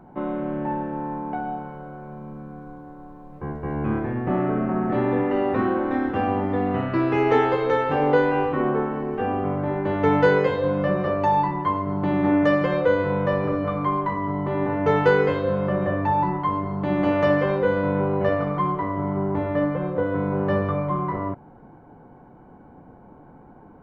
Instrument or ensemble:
solo piano